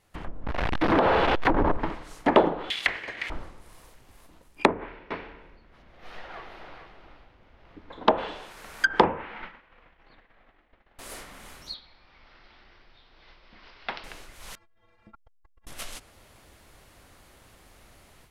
St Mullion Church Door Internal Shut 02
St Mullion Church door, opened and shut from the inside. Zoom H1 recorder.
wooden, metal, heavy, rec, Door, latch, field